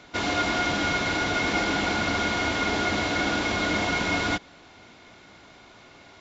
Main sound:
fan